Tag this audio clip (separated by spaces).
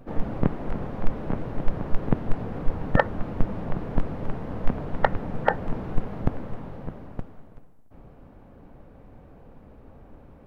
guitar tension vinyl